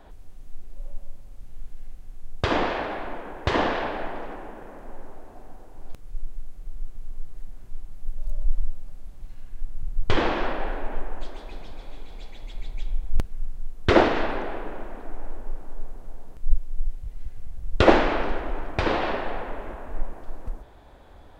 Shots in the woods
Recorded while hiking Ten Mile Creek in Hume, CA,on September 4th 2014 you can barely hear the man yell "pull" before the gunshots from far away. This sound was recorded on a hand held digital recorder and has not been edited at all.
gun, shoot, shot, shotgun, shots, weapon